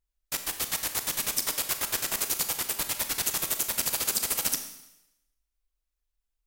Metallic sound first granulated, then combfiltered, then waveshaped. Very resonant.
comb, grain, metal, resonance, waveshape